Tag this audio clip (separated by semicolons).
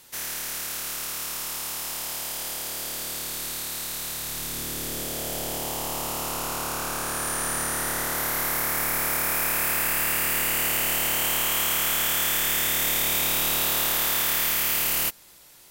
painful; jackhammer; hammer; construction; noise; glitch; surgery; brain-surgery